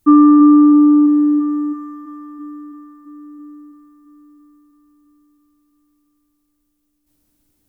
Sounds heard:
mallet percussion, percussion, musical instrument, music